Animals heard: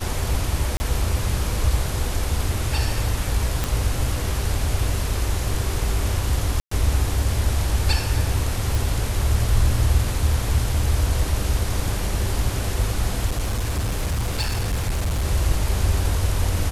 Cooper's Hawk